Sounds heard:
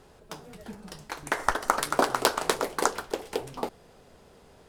applause, human group actions